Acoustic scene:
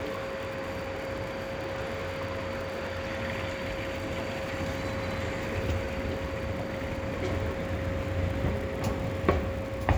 subway station